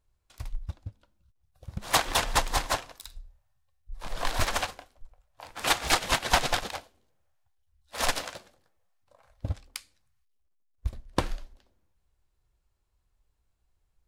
cornflakes package rustle shake fall
flakes package, shaking, rustle, fall
cornflakes, fall, flakes, food, package, shake